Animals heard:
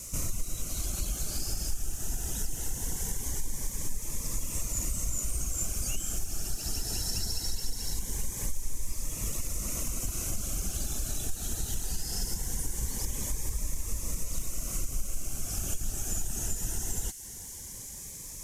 Black-throated Blue Warbler, Blackburnian Warbler, Great Crested Flycatcher, Pine Warbler, Red-eyed Vireo